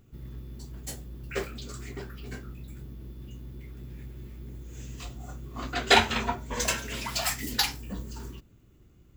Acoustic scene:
kitchen